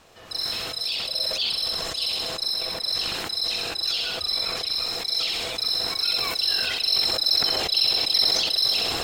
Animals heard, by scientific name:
Gryllus campestris